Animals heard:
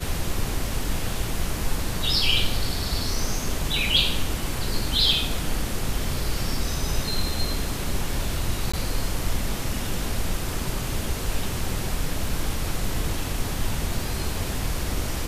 Black-throated Blue Warbler, Black-throated Green Warbler, Red-eyed Vireo